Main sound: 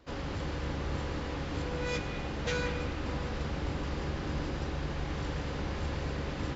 slide rail